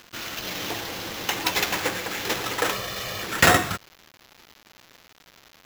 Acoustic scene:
kitchen